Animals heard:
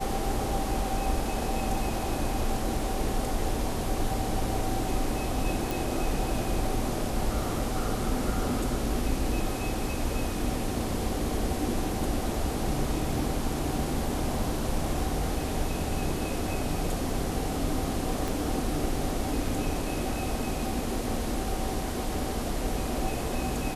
American Crow, Tufted Titmouse